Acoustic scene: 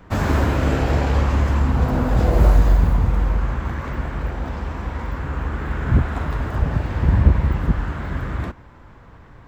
street